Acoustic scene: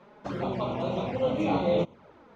crowded indoor